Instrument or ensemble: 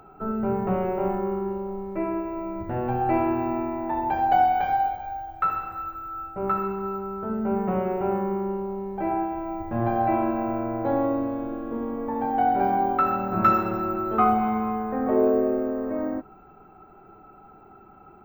solo piano